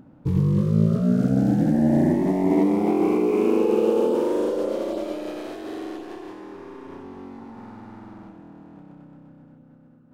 Another sound made from a snippet of a human voice mangled in Cool Edit 96 to simulate a donkey being teleported away.